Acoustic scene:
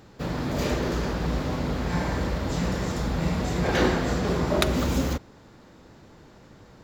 cafe